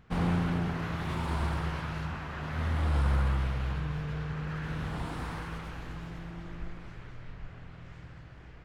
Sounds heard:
car passing by, truck, motor vehicle (road), vehicle, car